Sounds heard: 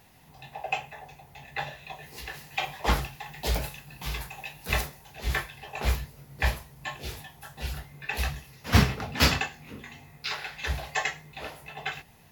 door open close, footsteps, keyboard typing